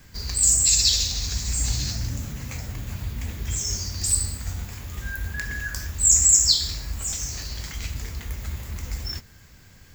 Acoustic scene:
park